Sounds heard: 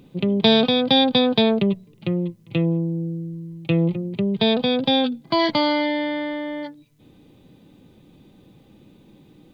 electric guitar, guitar, plucked string instrument, musical instrument, music